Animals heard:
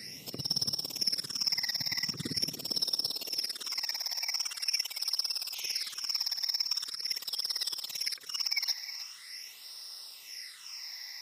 African Bare-eyed Thrush